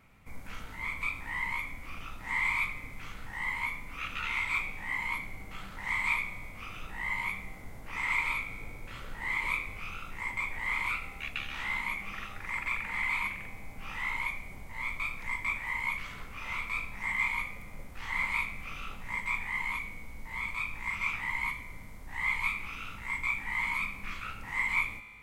frogs, a few, minimal traffic noise
This is a recording of a handful of frogs. It was recorded on a TASCAM DR-05 field recorder. There is a little bit of traffic noise in sections.